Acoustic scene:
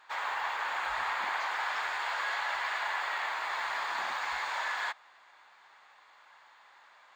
street